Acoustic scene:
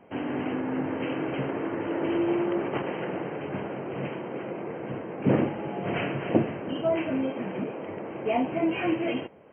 bus